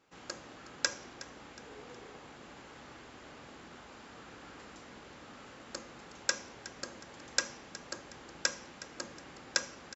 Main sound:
valve